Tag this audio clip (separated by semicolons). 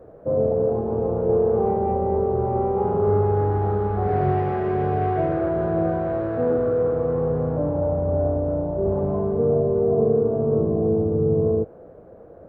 cartoon; creepy; fear; funny; game; ghost; goofy; halloween; haunted; horror; monster; organ; phantom; pumpkin; scary; score; silly; sinister; slow; soundtrack; spooky; suspense; thrill; vampire